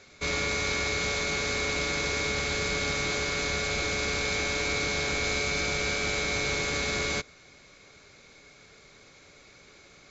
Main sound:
pump